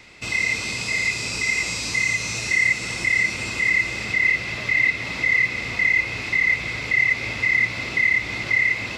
swamp noises recorded at Walt Disney World near the Wilderness lodge, including cicadas and buzzing of crickets over a dike